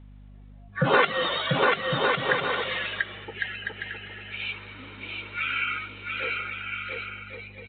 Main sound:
sigh